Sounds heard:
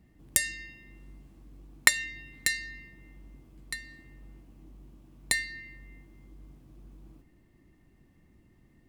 tap